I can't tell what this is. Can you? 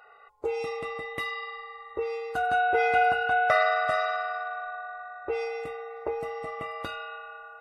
I found that if you turn thado singing bowls upside down and strike them in the center, they sound rather like the sound a gamelan makes. So I turned a whole bunch upside down and played around for a while.